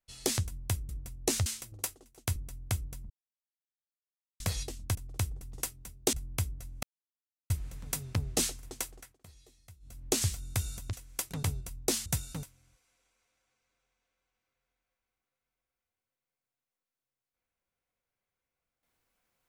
DubstepBeat SnakeFx
Quality Beat for dubstep, designed/processed generously, ready for use in songs around 130 bpm(not sure what bpm). Original, authentical and "never used". :D
120, 130, 140, 150, 160, artificial, Beat, complex, compressed, Drums, Dubstep, free, good, loop, Pro, processed, quality, special